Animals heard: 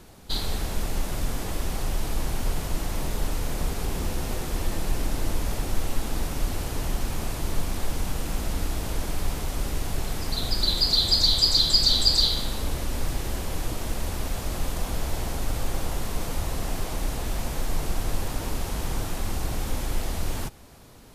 Ovenbird